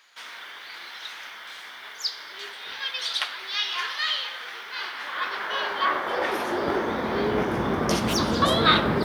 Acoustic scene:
residential area